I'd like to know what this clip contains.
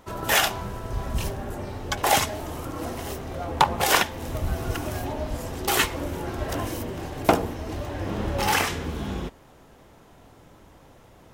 Som de pá mexendo cimento com água para contrução.
Data: 10/jun/2016
Horário: 14:22
Gravado com gravador de mão Sony PX820
Som captado por: Reifra Araújo e Larissa Azevedo
Este som faz parte do Mapa Sonoro de Cachoeira
Iron shovel stirring cement with water.
Date: Jun/10/2016
Time: 2:35 P.M.
Recorded with handy recorder Sony PX820
Sound recorded by: Reifra Araújo and Larissa Azevedo
This sound is part of the Sound Map de Cachoeira
iron, vozes, p, brazil, cimento, cachoeira, voices, brasil, shovel, cement, bahia